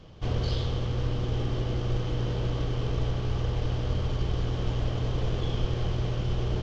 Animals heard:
Black-and-white Warbler, Blue Jay, Yellow-bellied Flycatcher